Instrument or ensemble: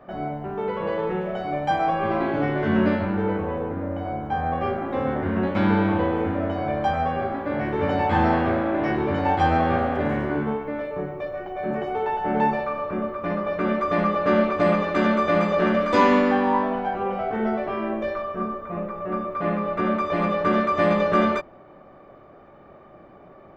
solo piano